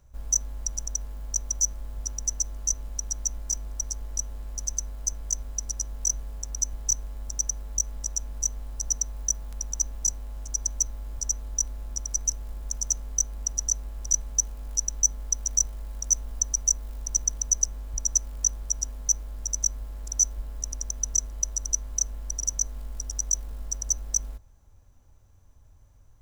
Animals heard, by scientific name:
Zvenella geniculata